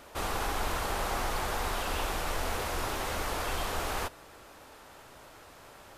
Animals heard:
Red-eyed Vireo